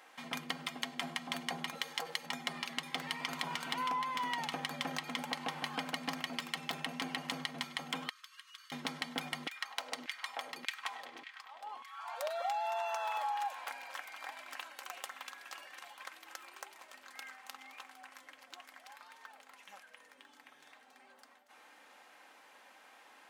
shimbashi festival taiko
Taiko Drumming at a street fair in the Shimbashi neighborhood of Tokyo. This drumming marks the end of the festival. You can hear cheers and applause afterwards.
Recording made on 24 July 2009 with a Zoom H4 recorder.
asia, dance, festival, japan, shimbashi, taiko, tokyo